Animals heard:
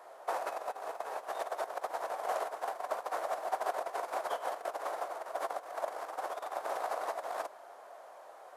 Tufted Titmouse, unidentified bird